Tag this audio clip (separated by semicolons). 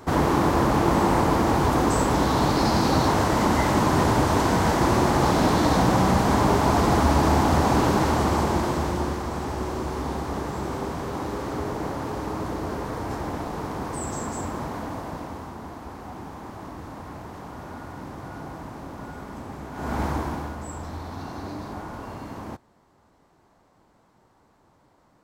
machinery; road; cars; vehicle